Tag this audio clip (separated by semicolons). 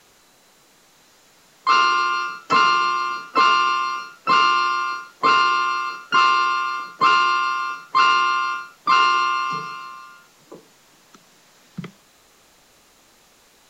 classic; ear-pearcing; piano; scary